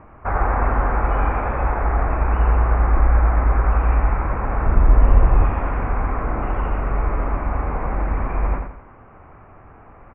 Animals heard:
Blue Jay, Red-eyed Vireo